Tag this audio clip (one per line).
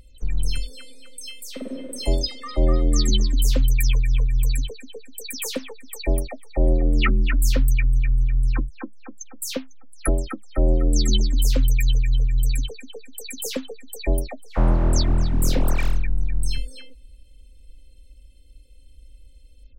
digital
dub
dubstep
echo
loop
minimal
modular
pan
panning
reggae
synth
synthesizer